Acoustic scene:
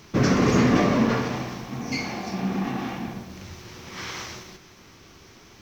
elevator